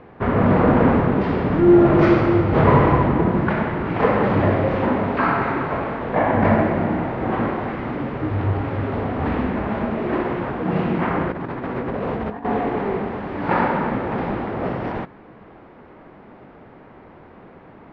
Churchgoers and tourists in the church of Madonna del Sasso.
They are leaving after mass or taking pictures.
Recorded in Ticino (Tessin), Switzerland.